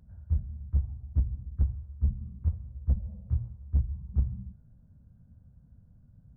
A heartbeat sound I made, complete with some gurgling, blood-rushing sounds. Just uploaded a version without the gurgling, in case you prefer the way that sounds.
To make this, I took a kick-drum sample and a snare-drum sample, and made a loop of kick-snare, kick-snare, kick-snare, over and over. After that, I EQ'd out the more drum-like parts of each sample, added reverb to dull it, a chorus plugin and some compression to remove some of the drums' attack...basically processed the hell out of them.
To get the blood gurgling sound, I filled a water-bottle almost all the way full and turned it sideways, so I had a massive air-bubble floating around. I then tilted the bottle back and forth in front of my Blue Yeti USB condenser mic, so you could hear the air-bubble swishing. I had to be pretty gentle, because if you rock the horizontal bottle too much, the bubble moves too fast and makes a fake-sounding "gloomp."